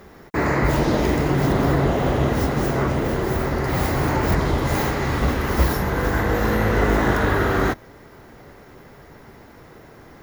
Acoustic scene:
street